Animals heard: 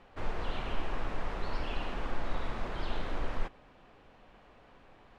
Red-eyed Vireo